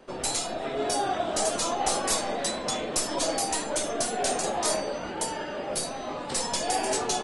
Ambient battle noise: swords and shouting
The ambient battle noise of medieval warfare: angry men shouting at each other and clanging their swords together. Mixed together (and re-published with permission) from the following sources:
(Yes, the angry men shouting is actually taken from the stock exchange. Note that this might work best layered with music, to help mask this fact.)
battle, swords, fighting, shouting, clanging, warfare, medieval, sword, angry, yelling, knights, fight